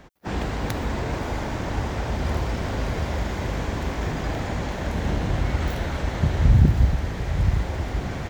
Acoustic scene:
street